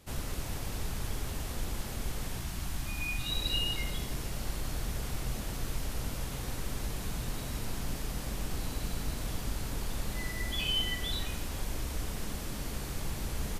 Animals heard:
Hermit Thrush, Winter Wren